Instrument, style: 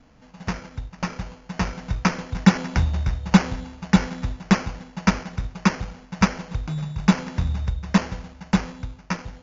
drum kit, neworleans